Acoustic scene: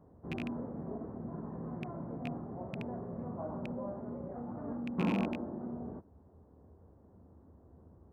cafe